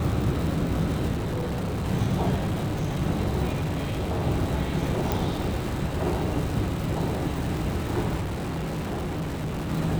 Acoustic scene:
subway station